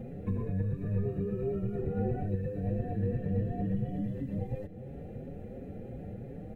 Electronic voice stutter
Stuttering electronic voice with a lot of sibilants.
Made with Clavia Nord Modular.
electronic, synthesized-voice, texture, vocaloid